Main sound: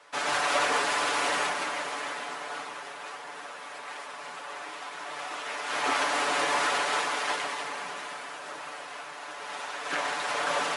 waves